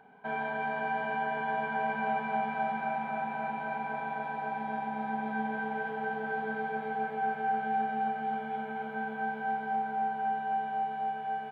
bruz treated guitar
treated electric guitar with reverb, delay and played with a handkerchief.
ambient, big-reverb, chill, cinematic, guitar, new-age, pad, slow, soundscape, treated-guitar